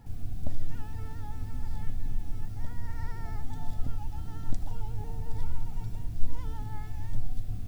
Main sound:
mosquito